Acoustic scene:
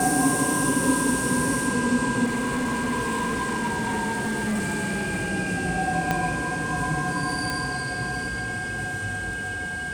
subway station